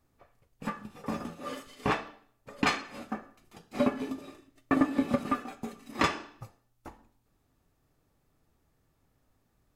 Toilet Water Tank Cover
Moving the toilet's water tank cover
drain, poop, restroom, washroom, water, WC